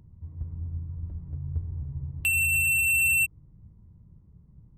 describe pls
the end of death
radio, star, future, SUN, sounds, wave, space